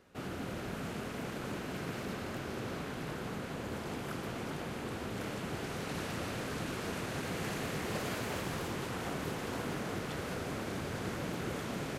Ruby Beach on the Pacific Ocean, Olympic National Park, 20 August 2005, 8:10pm, standing on a rock 10ft into the water, 150yards from the woods, waves crashing on the rock